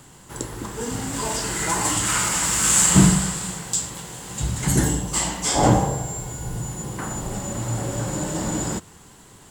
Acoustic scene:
elevator